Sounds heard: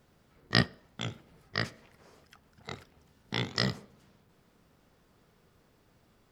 livestock and farm animals and working animals, animal